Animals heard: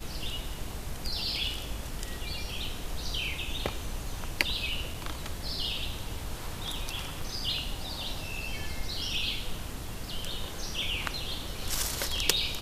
Black-and-white Warbler, Red-eyed Vireo, Wood Thrush